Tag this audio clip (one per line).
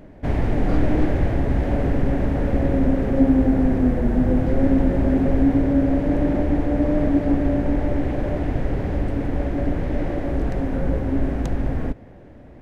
field-recording
nature
storm
gale
night
wind
scary